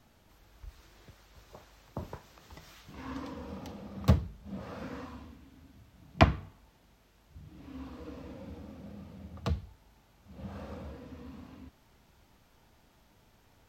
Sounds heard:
wardrobe drawer open close